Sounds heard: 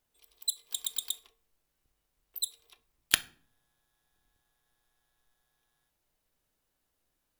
mechanisms